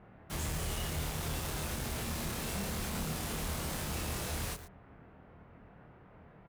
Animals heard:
Hermit Warbler, Red-breasted Nuthatch